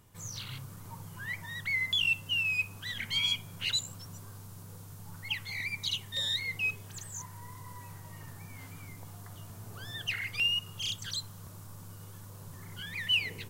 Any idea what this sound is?
This is a blackbird recording on one evening in the spring of 2003 in Pécel, Hungary. I recorded it with a GRUNDIG CASSETTE RECORDER and a PHILIPS Microphone.